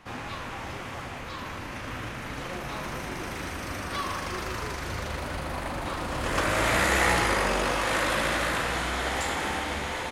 traffic medium distant port Marseille, France +birds seagulls and occasional close throaty car pass MS
distant, France, Marseille, medium, port, traffic